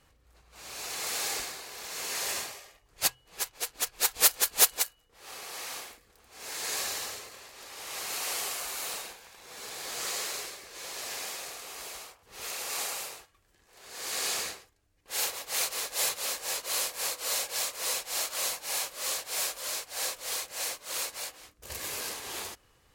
Captured using a Røde NT2000 set to its omni configuration and a Zoom H6 recorder.
Cutting and some denoising in iZotope RX7.
Recorded as part of my "One sound per day 2018"-project.
Would love to hear what you're using it for.